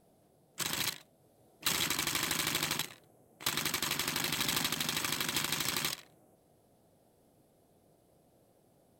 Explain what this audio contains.
Machine gun #1 (Pie's War Sounds)
The sound of a fast-firing submachine gun, made using a motorized electric piston. Pew pew pew pew pew!